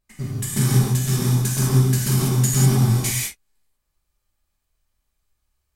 Beatbox 01 Loop 017b DaGlitch@120bpm
Beatboxing recorded with a cheap webmic in Ableton Live and edited with Audacity.
The webmic was so noisy and was picking up he sounds from the laptop fan that I decided to use a noise gate.
This is a cheesy beat at 120bpm with a big boom kick.
Several takes and variations. All slightly different.
beatbox, kick, Dare-19, rhythm, noise-gate, bass, boomy, bassdrum, 120-bpm, boom, loop